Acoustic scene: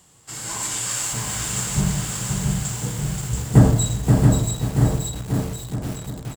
elevator